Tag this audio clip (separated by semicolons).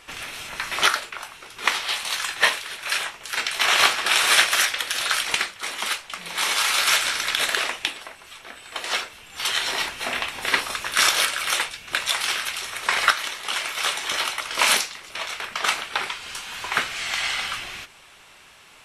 domestic-sounds; christmas; rustle; field-recording